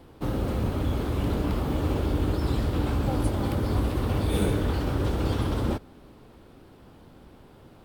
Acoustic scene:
subway station